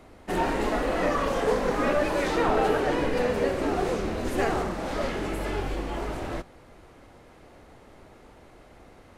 Traditional Farmers market in middle fall season in small town in produce section.